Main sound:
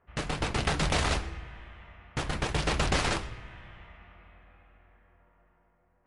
drums